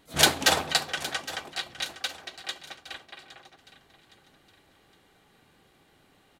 Metallic Rattle Falloff
Tool, Crash